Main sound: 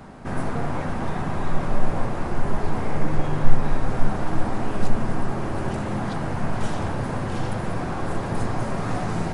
bus